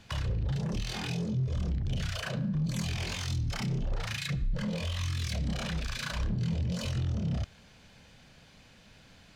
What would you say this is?
Filthy Reese Resample
This is a bass made in sytrus that was notched and bandpassed. After that I recorded and resampled in harmor.
harmor, neuro, bandpass, reese, bass, resampled, notch, sytrus, fl-studio